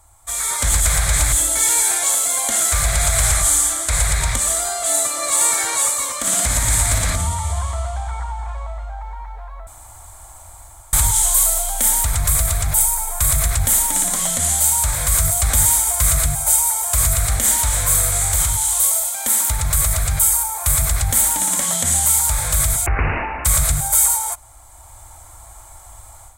Deathcore Drum/Mix Sample with Guitars
Fully mixed parts to a clip of a track.
bass, deathcore, deathmetal, drums, metal, orchestra